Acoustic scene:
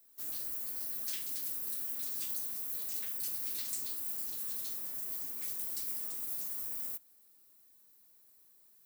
restroom